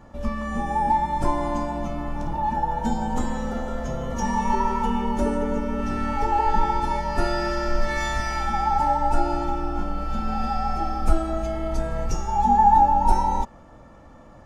Ghostly music
this is a improvised musical interlude meant to produce a ghostly, shanty, enveloping feeling in the listener. This musical piece is performed on 4 lesser used instruments, recorded in Logic Pro.